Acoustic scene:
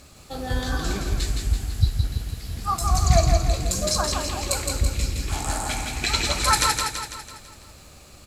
park